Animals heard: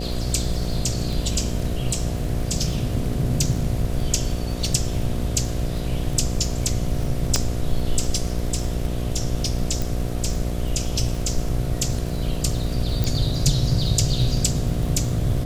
Ovenbird, Red-eyed Vireo